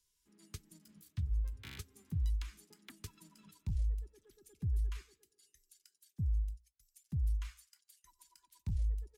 Beat LOOP for youre creativity of MUSIC
music, rhythmic